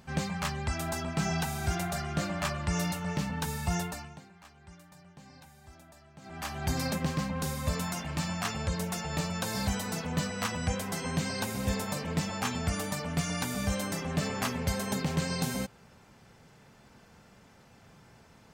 Short loops 12 03 2015 1
made in ableton live 9 lite
- vst plugins : Alchemy, Strings, Sonatina Choir 1&2, Organ9p, Microorg - Many are free VST Instruments from vstplanet !
you may also alter/reverse/adjust whatever in any editor
gameloop game music loop games organ sound melody tune synth happy
gameloop, organ, synth